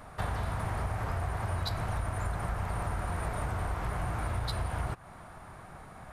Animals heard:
Black-capped Chickadee, Red-winged Blackbird, Tufted Titmouse